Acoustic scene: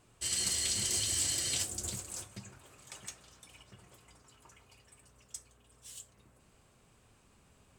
kitchen